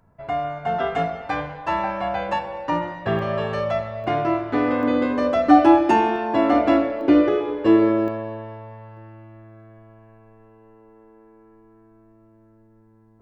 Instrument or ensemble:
solo piano